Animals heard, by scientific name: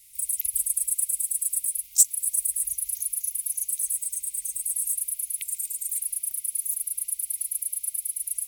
Eupholidoptera schmidti